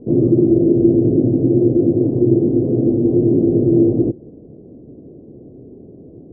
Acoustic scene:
bus